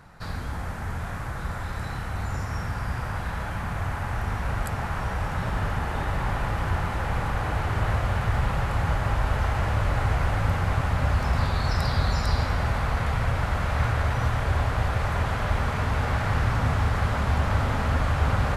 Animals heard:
Common Yellowthroat, Song Sparrow